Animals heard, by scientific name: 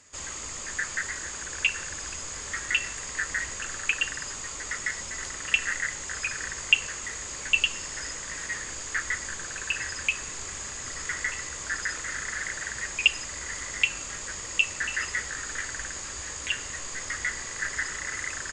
Boana bischoffi, Sphaenorhynchus surdus